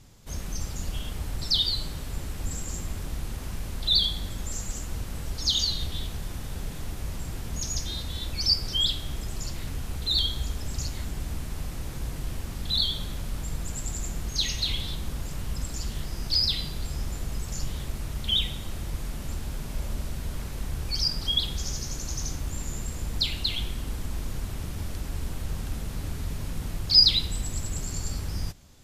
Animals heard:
Black-capped Chickadee, Black-throated Green Warbler, Blue-headed Vireo